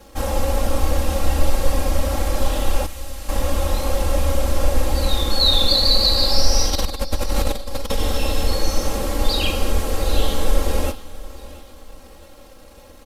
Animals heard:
Black-throated Blue Warbler, Black-throated Green Warbler, Eastern Wood pewee, Red-eyed Vireo